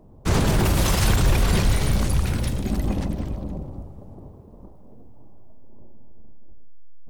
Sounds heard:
boom, explosion